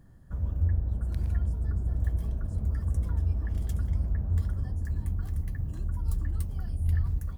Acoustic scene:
car